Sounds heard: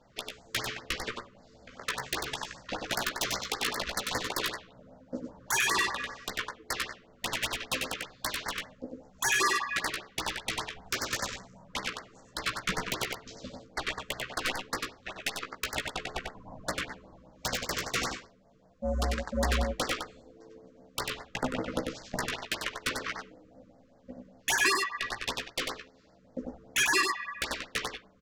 keyboard typing, phone ringing